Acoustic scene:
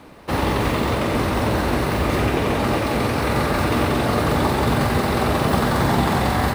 residential area